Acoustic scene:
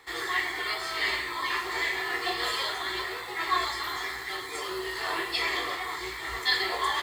crowded indoor